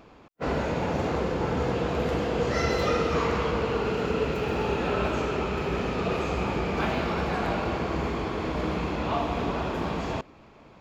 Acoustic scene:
subway station